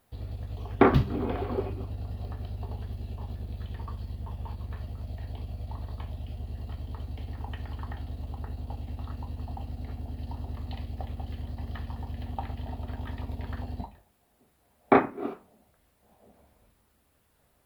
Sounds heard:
coffee machine, cutlery dishes